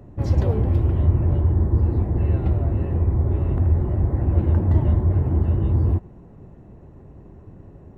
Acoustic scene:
car